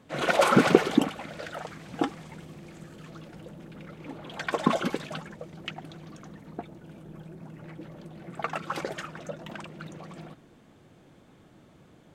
05.05.2016: 20.00 p.m. Sound recorded in Dubrovnik (Croatia) on the Lapad beach. Sound of the Adriatic waves between rocks. Sound background: motor boat engine. No processing (recorder: marantz pmd620 mkii + shure vp88).